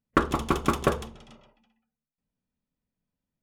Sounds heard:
knock, door, domestic sounds and home sounds